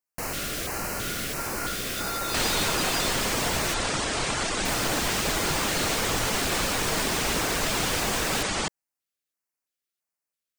Background for a Teaser Trailer
This track is perfect for a film trailer which hits several "reveals" within it. It was originally recorded on a Zoom H2 of a glass bottle being hit while suspended in the air.
After some modifications, you have this track, ready for your next film trailer.
Like all my sounds, you don't need to mention me as the creator, but if you make a million from it, an open bar at any parties you hold would be nice.
glass-bottle, mysterious, fantasy, murder-mystery, trailer, music, high-pitched, scifi, thriller, ominous, trailer-music, sound-effect